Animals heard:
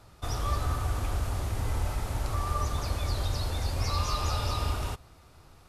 American Goldfinch, Canada Goose, Red-winged Blackbird